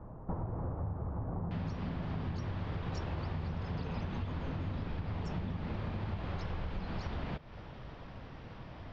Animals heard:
Rufous-capped Warbler